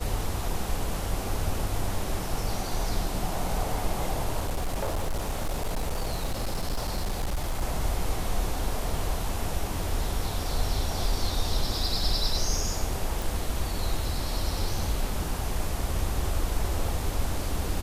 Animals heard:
Black-throated Blue Warbler, Chestnut-sided Warbler, Ovenbird